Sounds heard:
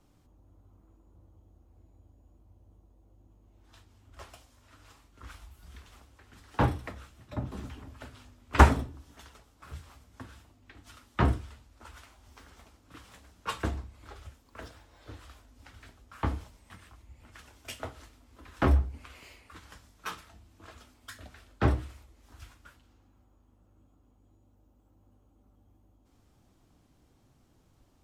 footsteps, wardrobe drawer open close